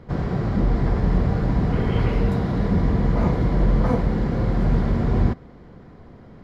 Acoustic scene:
subway